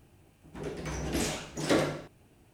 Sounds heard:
door, domestic sounds and home sounds